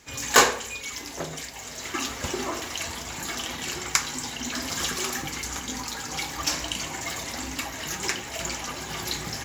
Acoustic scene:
restroom